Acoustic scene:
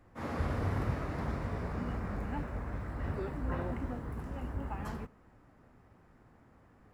residential area